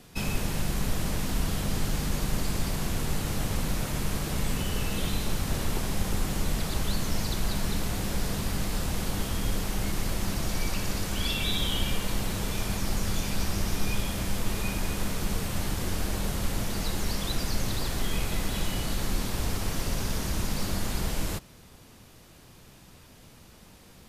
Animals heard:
Blue Jay, Canada Warbler, Nashville Warbler, Northern Parula, Olive-sided Flycatcher, Swainson's Thrush